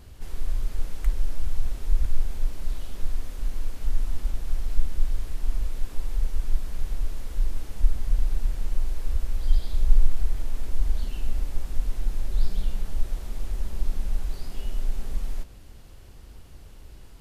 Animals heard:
Red-eyed Vireo